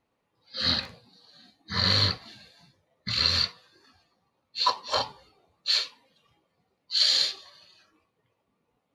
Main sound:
throat clearing